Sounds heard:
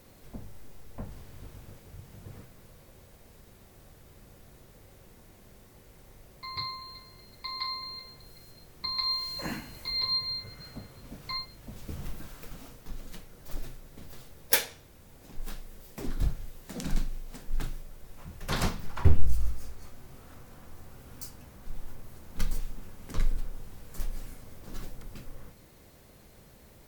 footsteps, light switch, phone ringing, window open close